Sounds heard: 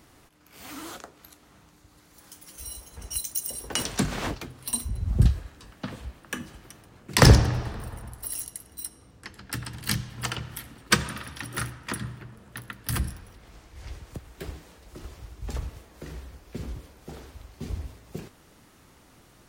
door open close, footsteps, keychain